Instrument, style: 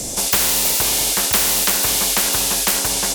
drum kit, rock